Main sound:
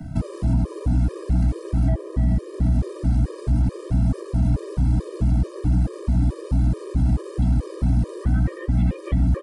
airplane